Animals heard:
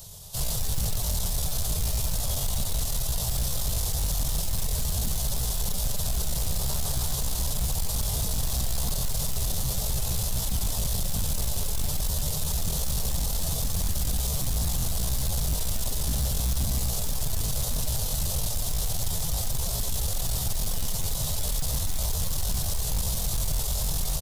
Hermit Thrush